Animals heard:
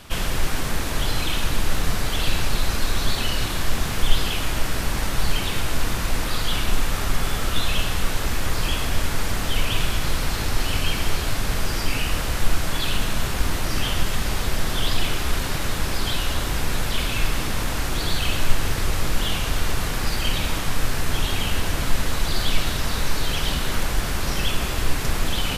Ovenbird, Red-eyed Vireo